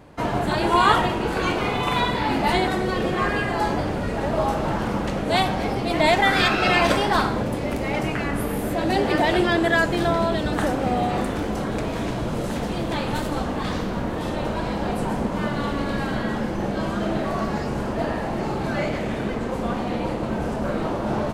HK MTREnv
HongKong MTR platform
hongkong, subway